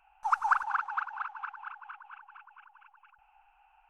reinsamba Nightingale song dublostinspace4-rwrk
reinsamba made. the birdsong was slowdown, sliced, edited, reverbered and processed with and a soft touch of tape delay.
ambient, animal, bird, delay, echo, electronic, funny, happy, nightingale, reggae, reverb